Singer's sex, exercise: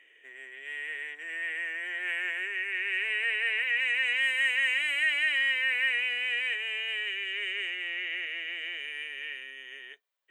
male, scales